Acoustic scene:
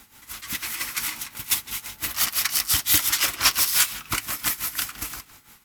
kitchen